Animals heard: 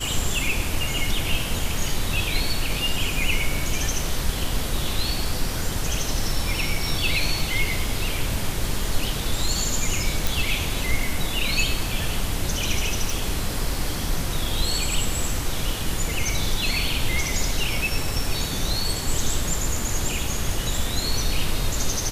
American Robin, Black-capped Chickadee, Black-throated Green Warbler, Eastern Wood pewee